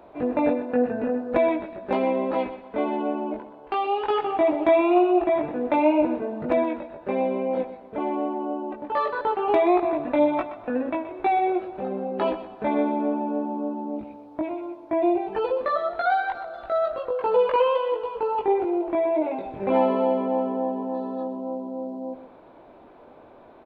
Guitar improvisation
Soul\blues improvisation with auto wah effet.
Guitar Rig was used.